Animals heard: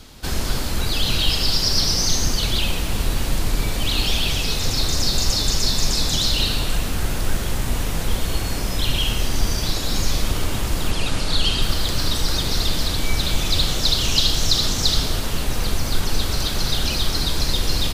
American Crow, Black-throated Blue Warbler, Chestnut-sided Warbler, Hermit Thrush, Ovenbird, Red-eyed Vireo